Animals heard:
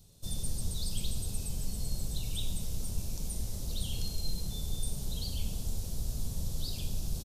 Black-capped Chickadee, Eastern Chipmunk, Hermit Thrush, Red-eyed Vireo